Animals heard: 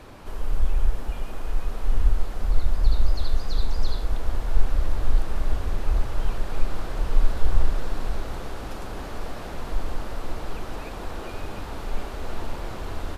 American Robin, Ovenbird